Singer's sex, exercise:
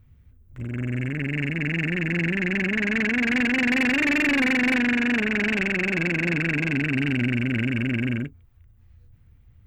male, scales